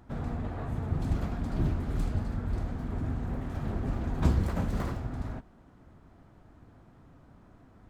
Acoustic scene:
bus